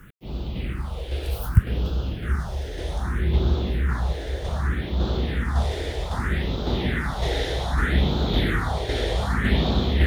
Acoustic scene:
street